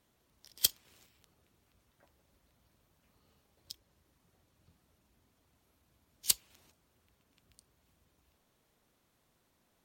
lighter flick
Sound of a lighter sparking and lighting. Recorded with iPhone 7.
lighter, spark, ignite, ignition, gas, flame